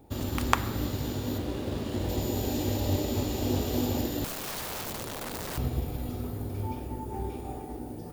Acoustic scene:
elevator